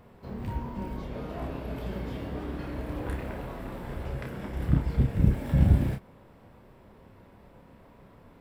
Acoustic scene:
street